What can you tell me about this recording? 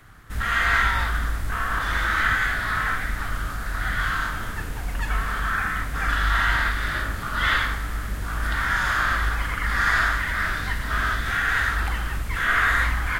Recorded near the "sleeping-trees" of them crows in Kenmore / Perthshire. Sony TCD-D7 DAT recorder and Soundman OKM microphones. A bit like the Birds from Hitchcock.
binaural, pertshire, crows, scotland, kenmore, field-recording, spooky, the-birds, hitchcock